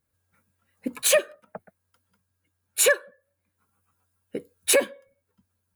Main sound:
sneeze